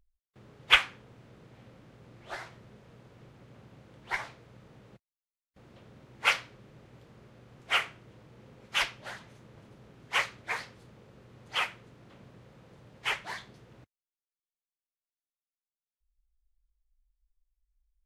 thin reeds of bamboo, swished to make sound of punch before landing, sword swing etc.
Recorded with a Zoom H24n.
bamboo, before, punch, slice, strike, swing, swish, swoosh, sword, sword-slash, woosh